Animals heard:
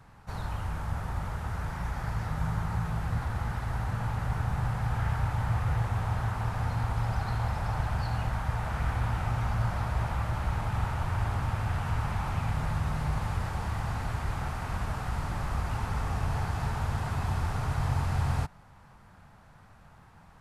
Gray Catbird